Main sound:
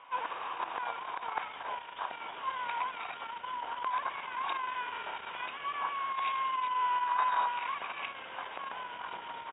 mosquito